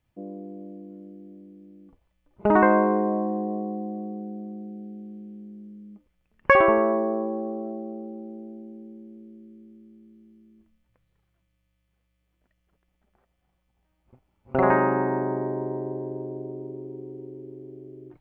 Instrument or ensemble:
electric guitar